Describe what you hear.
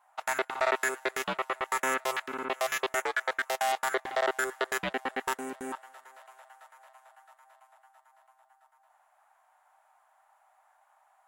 hard trance synth line